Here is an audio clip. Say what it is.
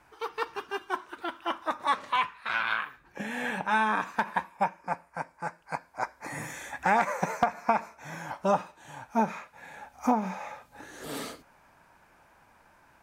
Evil Laugh 5
Condescending Evil Man Laughing Crazy and Madly